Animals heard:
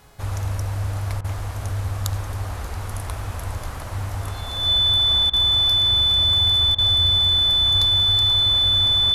Black-capped Chickadee